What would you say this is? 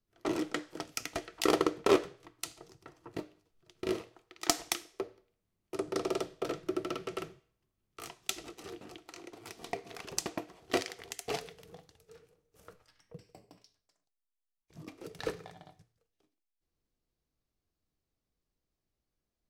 Here I'm cutting up a soda bottle with a serrated knife
bottle, soda, knife